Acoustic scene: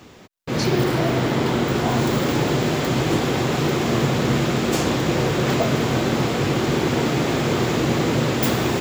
subway